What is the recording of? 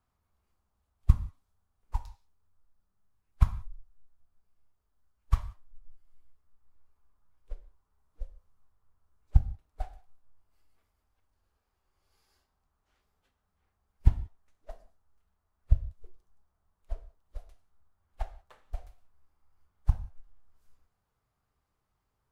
Whip Dry
Whip, Metal, Whoosh